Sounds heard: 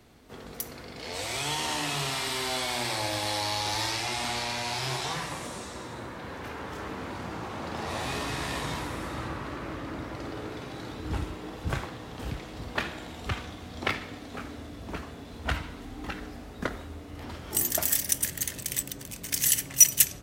footsteps, keychain